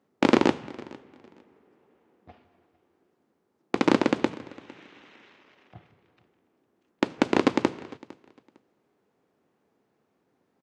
Fuegos 2016 Binaural
2016 Fireworks recorded with a Soundfield SPS200 on a Aeta 4Minx, processed by HarpexB
2016, ambisonic, Binaural, Fireworks, soundfield, sps200